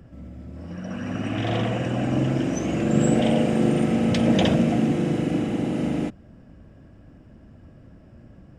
Truck-Diesel 07Dodge Inside
diesel, inside